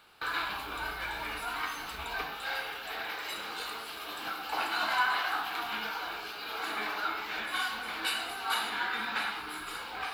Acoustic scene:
crowded indoor